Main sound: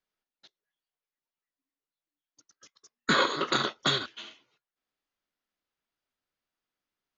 cough